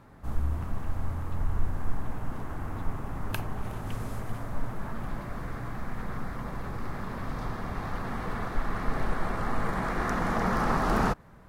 Downtown Sugar City
Recorded in Sugar City CO on Main Street. One pick-up starts and another one drives by.
Tascam-DR-05, pickups